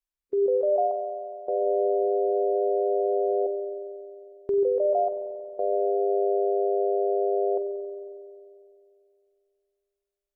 A major chord + minor 7th with following samples (listed in order):
An equal tempered arpeggio
The matching equal tempered chord
An arpeggio with just intonation
The matching chord with just intontation
chord, equal-tempered, intonation, just, m7, minor-seventh, tuning